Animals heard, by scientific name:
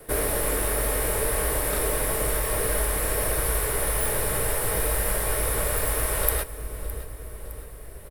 Isophya longicaudata